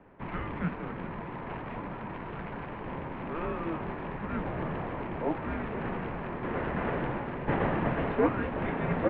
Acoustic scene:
subway